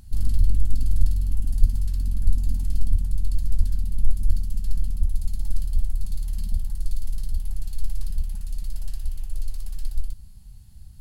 Road Bike, Wheel, Spin, LFE, Lo Speed
The sound of a road bike wheel being cranked at low speed whilst clasped off the ground
Vehicle, Transport